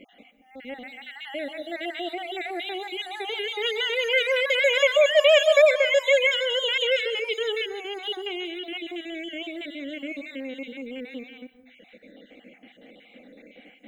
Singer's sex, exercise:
female, scales